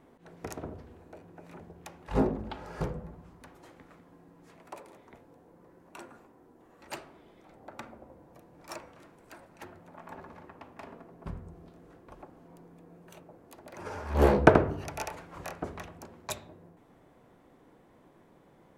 Near Door 1 (Slow)
Sound of a wooden door open and close from a close distance. Slow version.
close, closing, creak, door, near, open, slow, wood